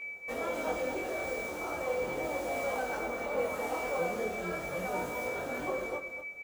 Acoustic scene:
crowded indoor